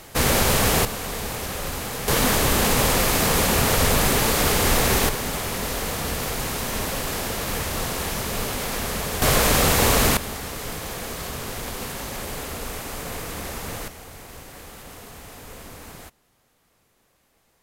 gory wodospad
The sound of a waterfall on a stream in Polish mountains - Pieniny